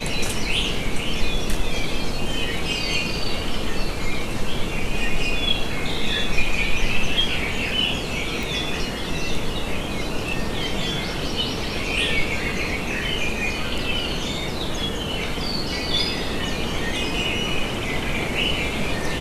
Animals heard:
Hawaii Amakihi, Iiwi, Red-billed Leiothrix